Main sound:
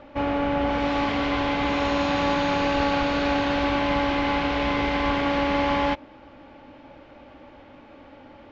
fan